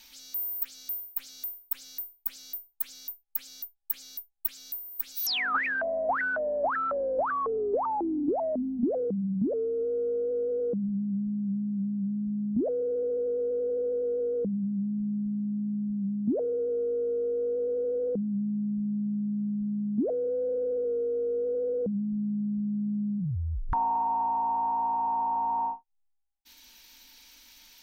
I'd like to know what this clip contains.
SciFi Retro Oscillators Lab 01
Old oscillators being put to good use! Intentionally dry of any compression, EQ, or effects.
oscillators, scientist, mad, scifi